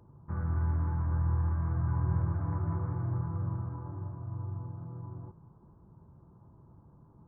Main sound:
guitar